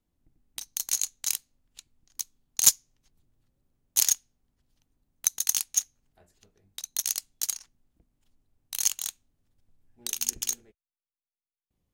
Poker chips stacking: clay on clay, poker chip stacking, clay chips falling onto each other. Sharp sound, slight reverb. Recorded with Zoom H4n recorder on an afternoon in Centurion South Africa, and was recorded as part of a Sound Design project for College. A stack of poker chips was used
casino, clay, owi, poker, poker-chips, stacking